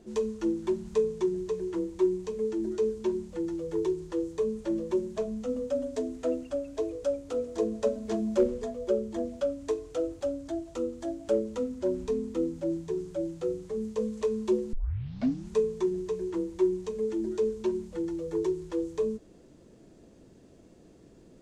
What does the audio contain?
bali xylophone
Two men playing xylophone. One 20 second sample is looped 5 times (or so), but it sounds good.
instrumental, music, traditional